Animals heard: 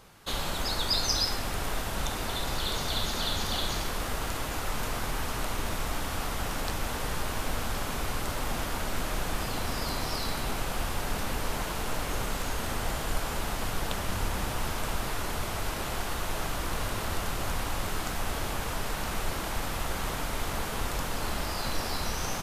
Black-throated Blue Warbler, Blackburnian Warbler, Magnolia Warbler, Ovenbird